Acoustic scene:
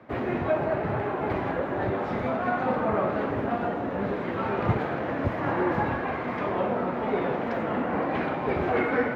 crowded indoor